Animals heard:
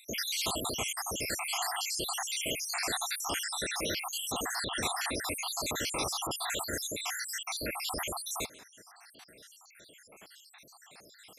American Goldfinch